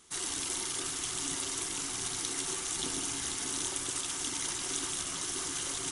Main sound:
drip